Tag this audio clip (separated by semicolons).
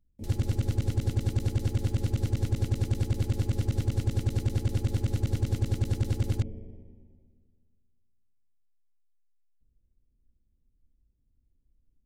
engine; V12; Ford; V8; Motor